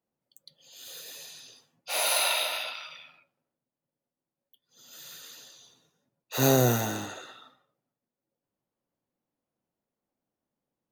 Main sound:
sigh